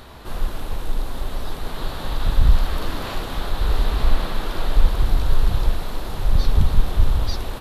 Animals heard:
Hawaii Amakihi